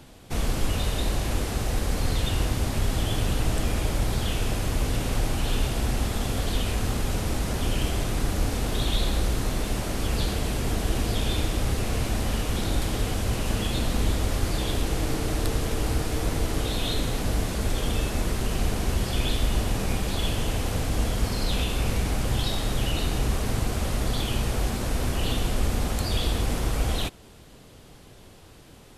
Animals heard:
Red-eyed Vireo